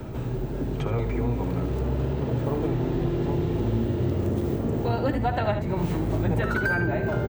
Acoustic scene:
car